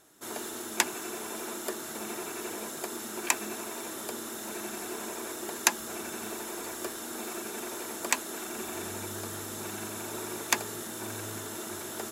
cassette deck tape turn
cassette, tape